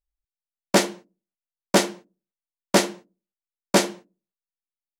O Trashy Snare
I took a snare hit from a song I recorded on and tweaked the gate, eq, reverb. It's a vintage 4 inch wood snare.
trashy-snare, vintage-snare, gated-snare